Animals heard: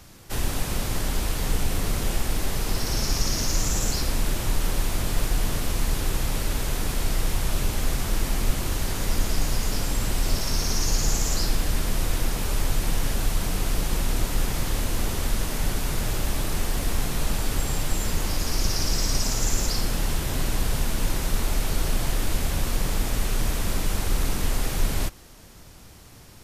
Blackburnian Warbler, Golden-crowned Kinglet, Northern Parula